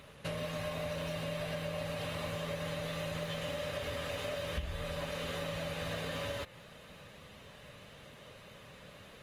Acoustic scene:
restroom